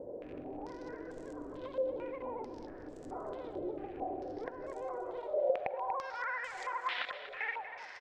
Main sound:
mosquito